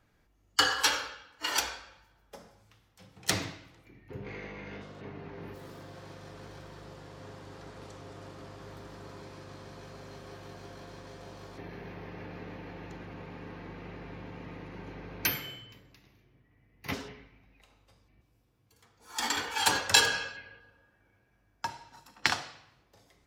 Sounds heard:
cutlery dishes, microwave